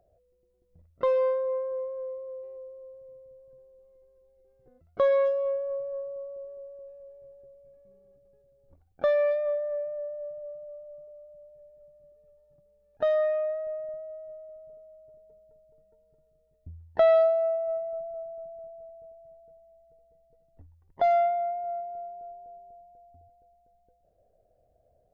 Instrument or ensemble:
electric guitar